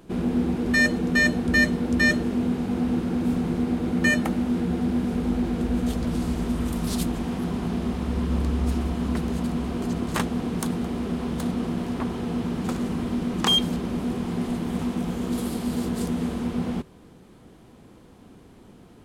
ATM (automated teller machine) // Pankkiautomaatti
Paying a bill with barcode using ATM. Beeping, printing receipt.
Lasku maksetaan viivakoodilla pankkiautomaatilla, piipityksiä, kuitin tulostus, laitteen loksahduksia, lähiääni.
Date/aika: 1995
Place/paikka: Vihti
automated-teller-machine, field-recording, finnish-broadcasting-company, kuitin-tulostus, pankkiautomaatti, piipitys, printing-receipt